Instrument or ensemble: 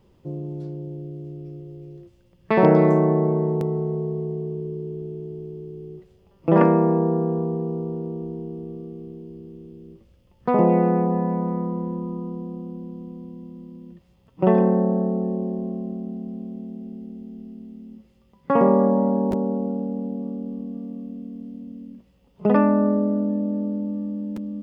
electric guitar